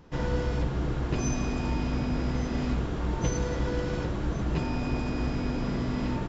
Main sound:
slide rail